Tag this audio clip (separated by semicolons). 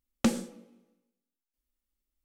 space; stereo; room; close; drum; live; real